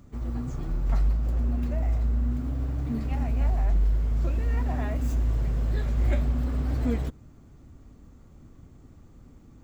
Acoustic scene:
bus